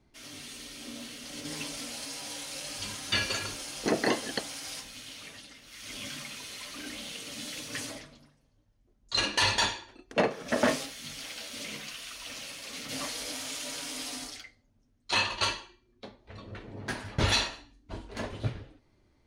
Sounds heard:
cutlery dishes, running water